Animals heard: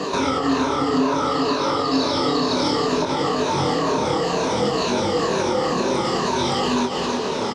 Common Yellowthroat